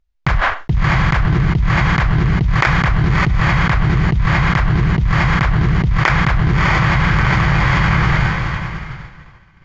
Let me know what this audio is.
Dance loop 140bpm
Clap, Drum, House, Electro, Kick, Dance, Loop, EDM, Techno